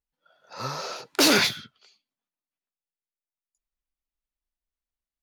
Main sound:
sneeze